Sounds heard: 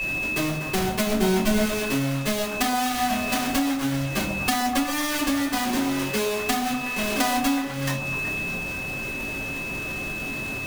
guitar, plucked string instrument, musical instrument, music